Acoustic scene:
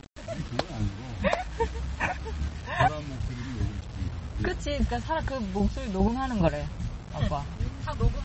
car